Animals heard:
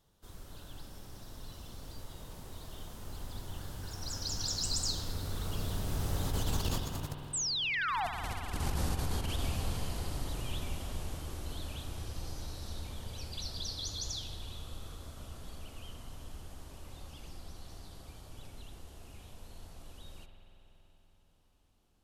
American Crow, Chestnut-sided Warbler, Chipping Sparrow, Eastern Wood pewee, Red-eyed Vireo